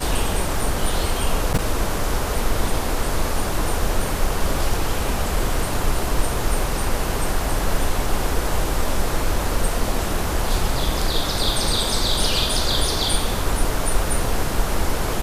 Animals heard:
Eastern Chipmunk, Ovenbird